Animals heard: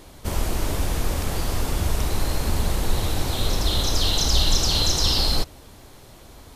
Black-throated Blue Warbler, Eastern Wood pewee, Ovenbird